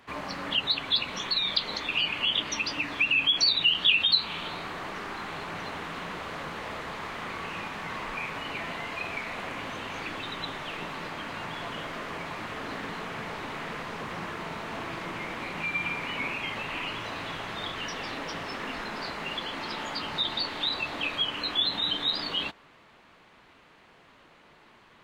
Atmo - Fechenheimer Ufer im Mai
..it's June. Maybe on the other side of the river, outside of the citie's center, we can find some place, where we're safe from the traffic noise and the irritation of everyday's business? We can hear the birds a little clearer, but half a mile away there's some funfair in process.
Recorded in stereo, live and on location in Offenbach am Main.
Atmo, city-border, field-recording, funfair, nature, picknick, riverside, rural, Stadtatmo